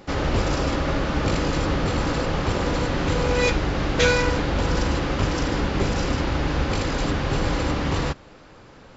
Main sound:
slide rail